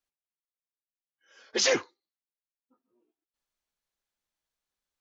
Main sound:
sneeze